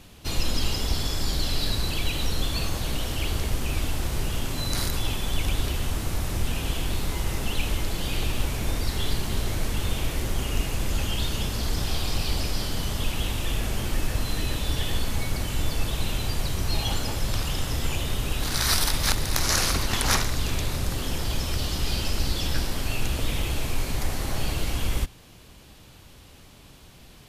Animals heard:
Black-capped Chickadee, Ovenbird, Red-eyed Vireo, Winter Wren